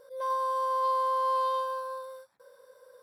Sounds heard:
female singing, singing, human voice